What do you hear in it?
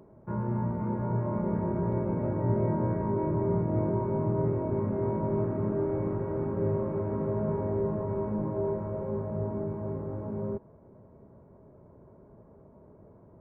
Elementary Wave 11v2
Remix of the original, has been five years since I uploaded the original so consider this a 5 year anniversary. So thanks everyone for the love/ comments and support. Appreciate all of you and hope to keep going on.
Slightly slowed down, reverbed & delayed moar, louder and looped twice.
Original.
Same version with two other sounds added.
This sound or sounds was created through the help of VST's, time shifting, parametric EQ, cutting, sampling, layering and many other methods of sound manipulation.
6, ambiance, ambient, basic, Dreamscape, echo, editing, effects, Elementary, generated, loading, loops, music, reverb, sampling, screen, shifting, sounds, synth, time, vsts, wave